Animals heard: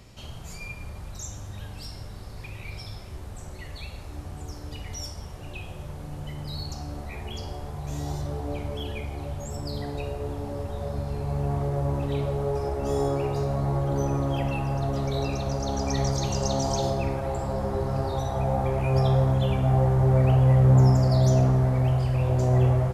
Gray Catbird, Ovenbird